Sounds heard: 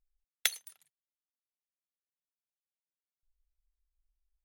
shatter, glass